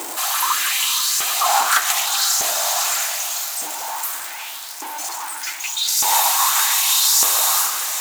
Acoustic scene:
kitchen